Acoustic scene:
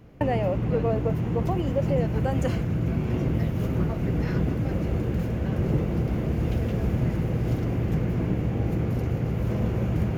subway